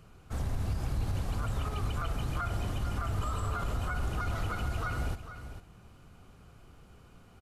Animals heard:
Canada Goose, Northern Flicker